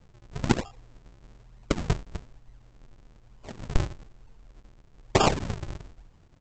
big kitchen knife
the sound of a knife. a kitchen knife. a big one.
slash, killer, knife, kitchen